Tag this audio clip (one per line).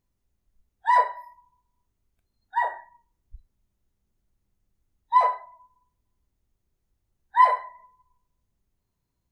dog
animal
cute
bark